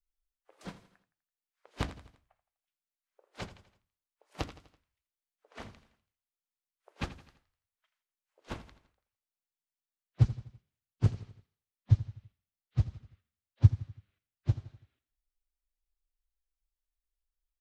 Whoosh Swipe Fight Sounds Sword Air
preamp, UA, MKH416, Whoosh, Air, sennheiser, Sword, Swipe, studio-recording, Sounds, shotgun-mic, Fight, universal-audio